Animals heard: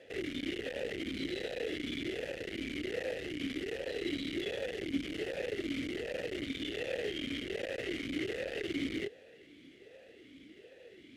Black-capped Chickadee